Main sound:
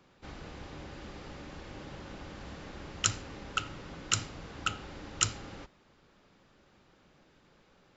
valve